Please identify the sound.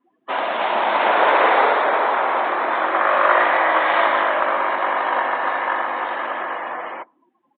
Recording of a road side with light traffic ambiance.
car, ambience, bus, road, cars, street